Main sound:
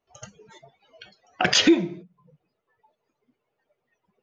sneeze